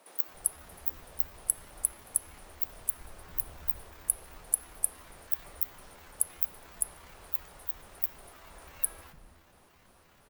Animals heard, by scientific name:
Decticus albifrons